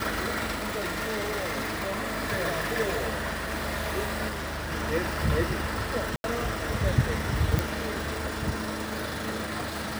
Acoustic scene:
residential area